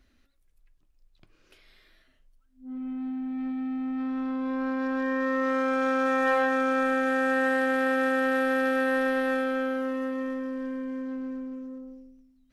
Flute - C4 - bad-dynamics
Part of the Good-sounds dataset of monophonic instrumental sounds.
instrument::flute
note::C
octave::4
midi note::48
good-sounds-id::202
Intentionally played as an example of bad-dynamics
C4, flute, good-sounds, multisample, neumann-U87, single-note